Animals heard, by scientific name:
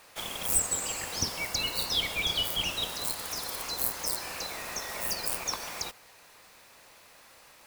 Chorthippus brunneus